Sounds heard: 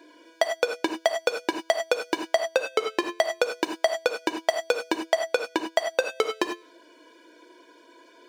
ringtone, telephone, alarm